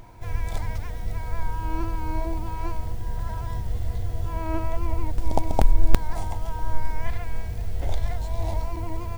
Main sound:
mosquito